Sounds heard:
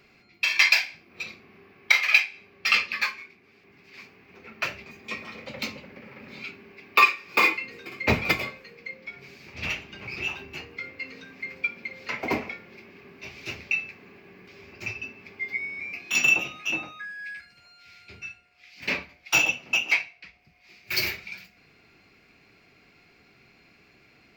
cutlery dishes, microwave, phone ringing